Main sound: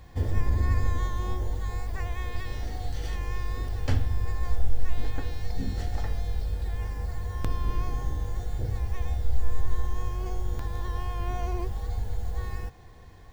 mosquito